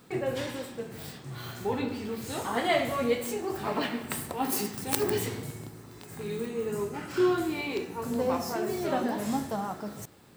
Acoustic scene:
cafe